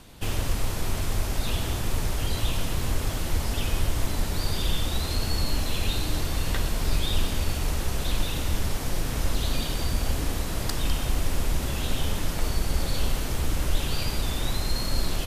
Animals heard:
Black-throated Green Warbler, Eastern Wood pewee, Red-eyed Vireo, Winter Wren